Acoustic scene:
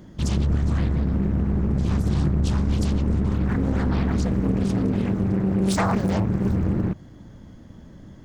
car